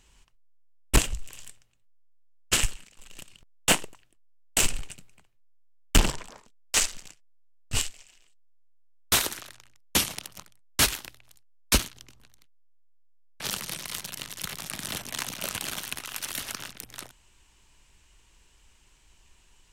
package (bones or gravel hit)2
bones, crack, sfx